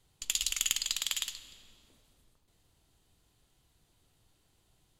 DRUMS CASTANETS SHAKE 1
castanets, drum, percussion